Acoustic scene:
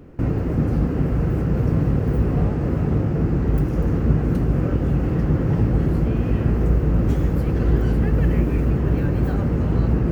subway